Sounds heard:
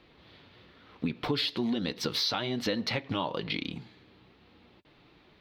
male speech and man speaking, speech, human voice